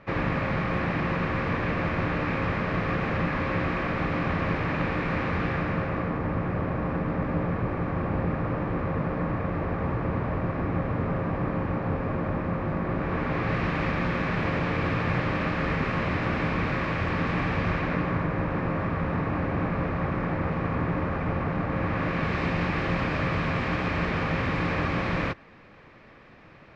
metro subway hallway corner noise heavy ventilation rumble
corner, metro, rumble